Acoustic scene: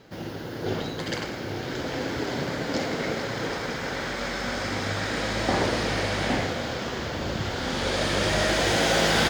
residential area